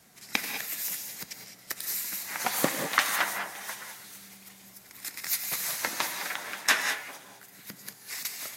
scroll papper
turning pages with rigth hand